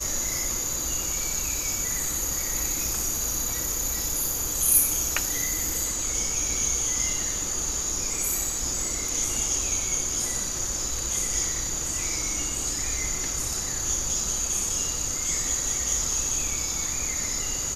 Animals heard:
Hauxwell's Thrush, unidentified bird